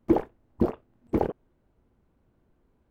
glug glug glug
or whatever the sound is of chugging a beer.
mix of 521585__boyscontentclub__drinking-liquid-sound and 56270__q-k__water-drink